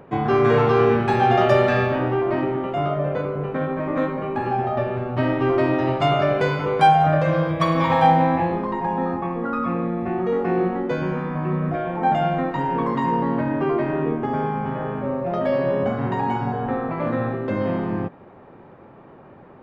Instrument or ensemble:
solo piano